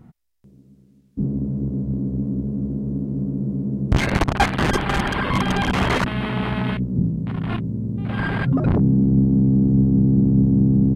airplane bermuda triangle
Casio CA110 circuit bent and fed into mic input on Mac. Trimmed with Audacity. No effects.